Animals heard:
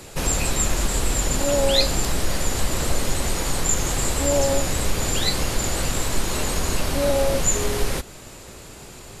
Azara's Spinetail, Scrub Tanager, unidentified bird